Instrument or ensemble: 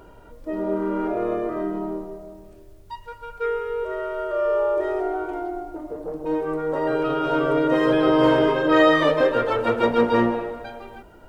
wind octet